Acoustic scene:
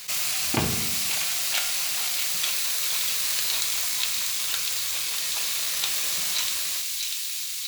kitchen